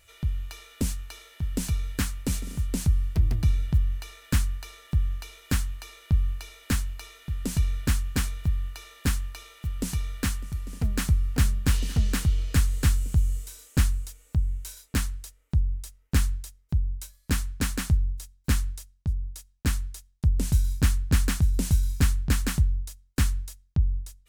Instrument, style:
drum kit, rock